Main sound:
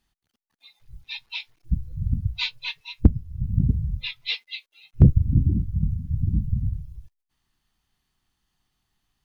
sniff